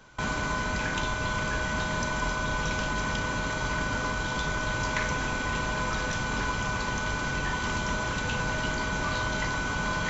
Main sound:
pump